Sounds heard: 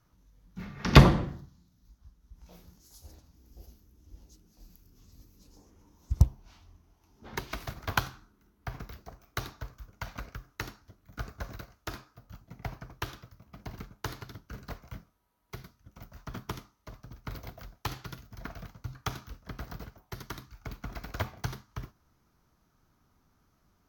door open close, keyboard typing